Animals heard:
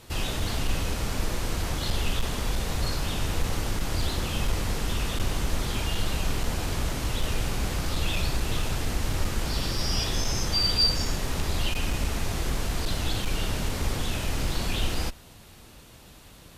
Black-throated Green Warbler, Red-eyed Vireo